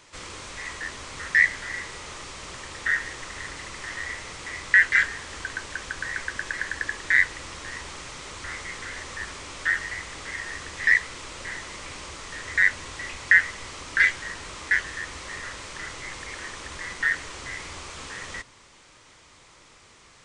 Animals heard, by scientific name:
Boana bischoffi